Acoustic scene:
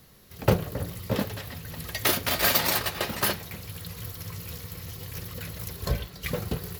kitchen